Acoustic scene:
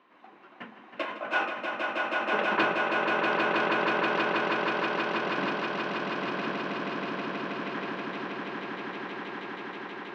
kitchen